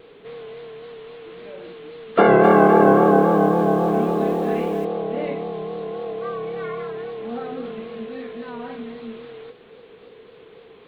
piano vell montseny6 P8170247 29-10-2010
more low notes than old piano 5. Faint voices outside...
montseny6, old, piano